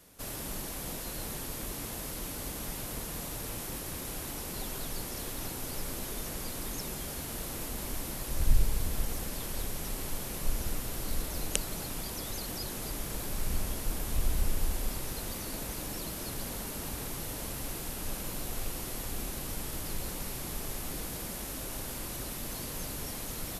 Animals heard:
Warbling White-eye